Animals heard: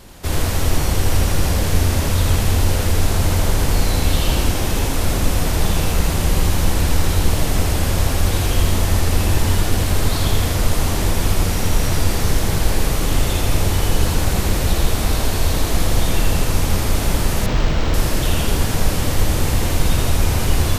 Black-throated Blue Warbler, Black-throated Green Warbler, Red-eyed Vireo